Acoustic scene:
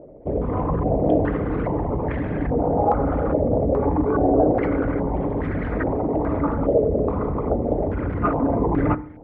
subway station